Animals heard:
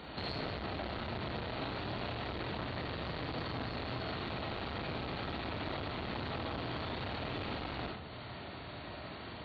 Eastern Wood pewee